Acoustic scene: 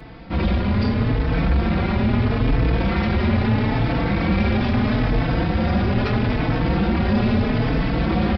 subway